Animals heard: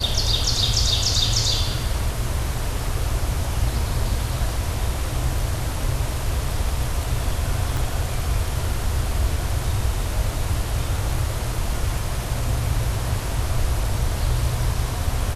Ovenbird